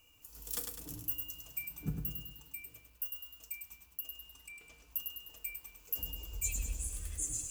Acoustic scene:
car